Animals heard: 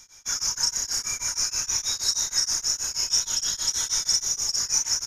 Barred Forest-Falcon, Dusky-capped Greenlet, Piratic Flycatcher, Thrush-like Wren